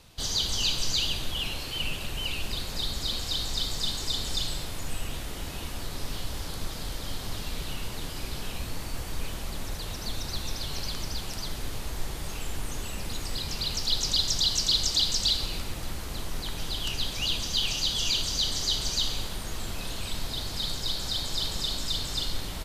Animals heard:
Blackburnian Warbler, Eastern Wood pewee, Ovenbird, Red-eyed Vireo, Scarlet Tanager